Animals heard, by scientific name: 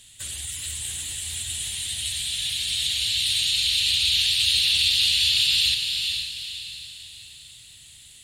Henicopsaltria eydouxii